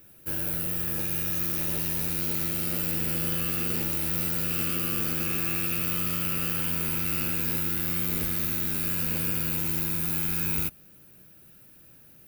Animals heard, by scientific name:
Roeseliana roeselii